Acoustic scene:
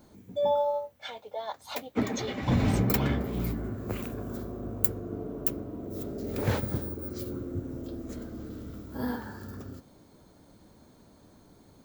car